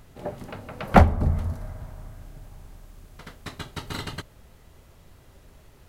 Attic Door Springs 1
The springs on this ceiling door were super metallic so I wanted to record them, sorry for any time I touch the mic!
wood, resonant, squeak, thump, metal, door, foley, creak, close, attic, metallic, springs